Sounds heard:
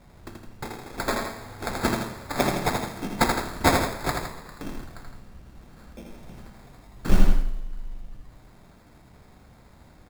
slam, door, domestic sounds and home sounds